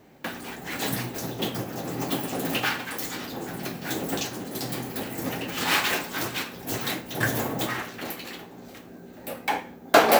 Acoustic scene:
kitchen